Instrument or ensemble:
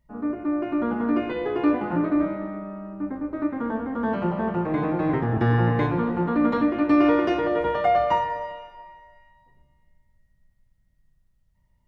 solo piano